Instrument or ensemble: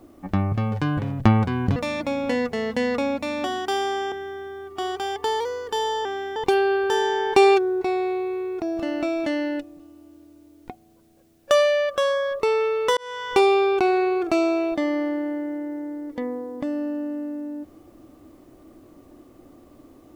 acoustic guitar